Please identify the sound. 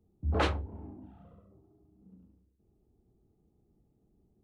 perc door
Filtered door opening sample for Sonic Pi Library. Part of the first Mehackit sample library contribution.
sound-design, percussion, sounddesign, filtered, door, sample, open, mehackit